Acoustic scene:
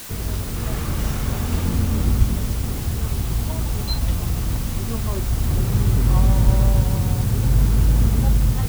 bus